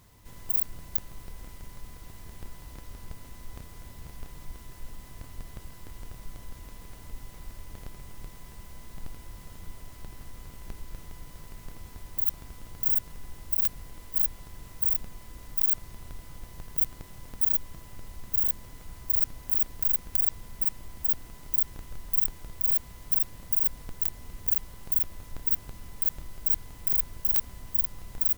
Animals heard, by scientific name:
Rhacocleis poneli